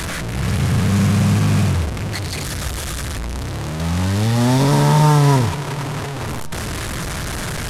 One of the "Bull" sounds I used in one play in my theatre.
breathe, bull, monster, roar